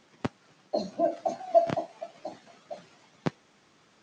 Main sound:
laughter